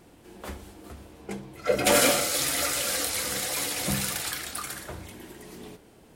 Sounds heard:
footsteps, toilet flushing